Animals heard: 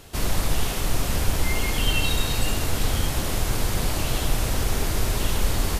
Blue-headed Vireo, Hermit Thrush, Red-eyed Vireo